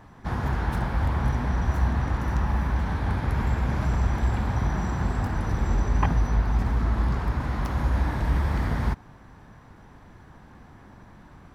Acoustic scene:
street